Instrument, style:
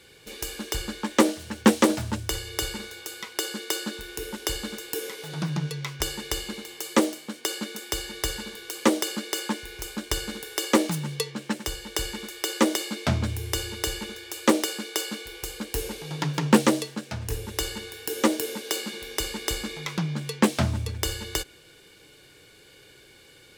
drum kit, afrocuban